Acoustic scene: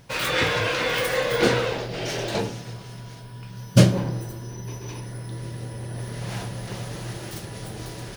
elevator